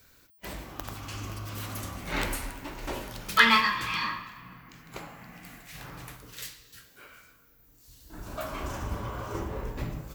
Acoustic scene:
elevator